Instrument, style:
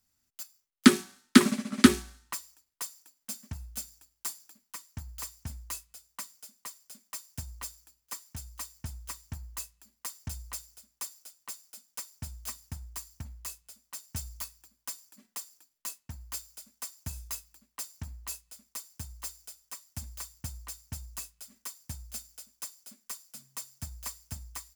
drum kit, neworleans